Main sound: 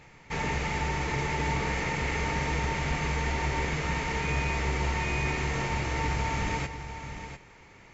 fan